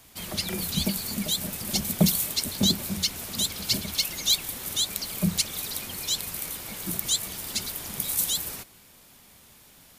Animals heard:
Red-billed Firefinch